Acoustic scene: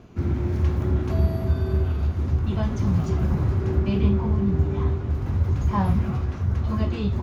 bus